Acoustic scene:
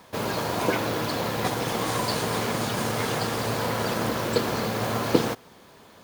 park